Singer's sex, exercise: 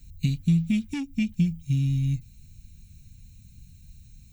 male, arpeggios